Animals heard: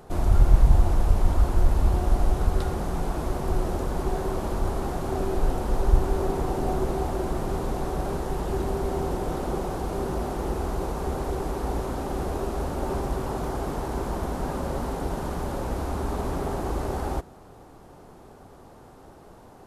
Canada Goose